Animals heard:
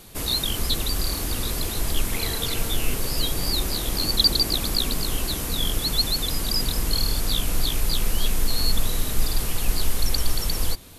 Eurasian Skylark